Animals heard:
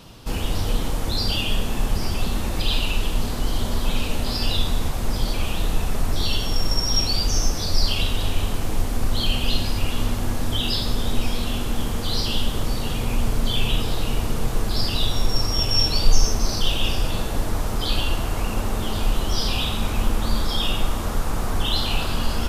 Black-throated Green Warbler, Red-eyed Vireo